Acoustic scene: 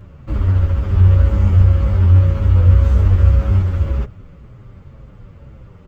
bus